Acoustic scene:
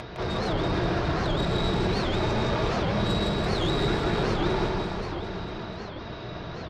subway station